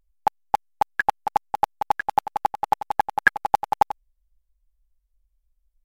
Sidash Tick
Tick (V'')
Click track - 220/12/32
Echo
Envelope Tool